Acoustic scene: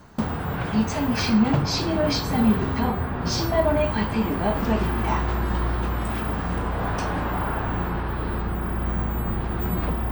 bus